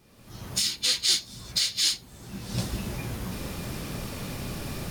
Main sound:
sniff